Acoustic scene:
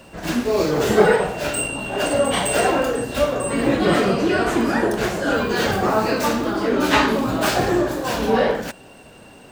cafe